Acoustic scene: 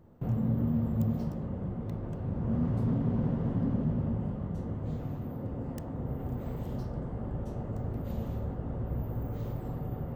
bus